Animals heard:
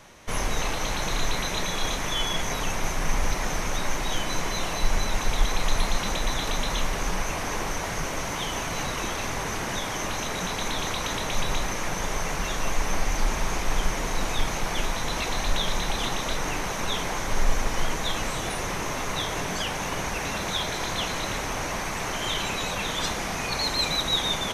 African Bare-eyed Thrush, Spectacled Weaver, Spotted Morning-Thrush